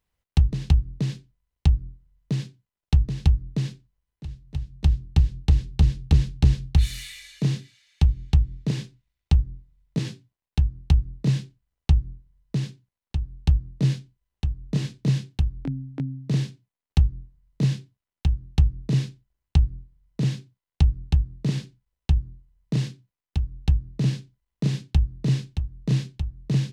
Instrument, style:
drum kit, rock